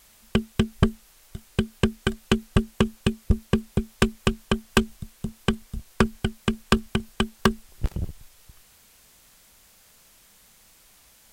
Hitting Microphone
I recorded the sound of me tapping my dynamic microphone.